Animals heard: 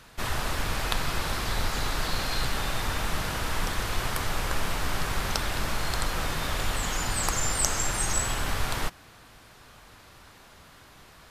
Black-capped Chickadee, Blackburnian Warbler, Ovenbird